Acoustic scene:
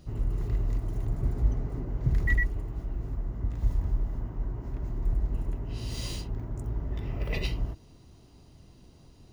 car